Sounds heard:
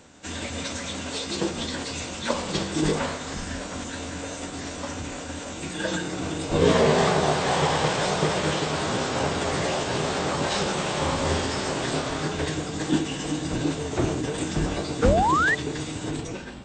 running water, toilet flushing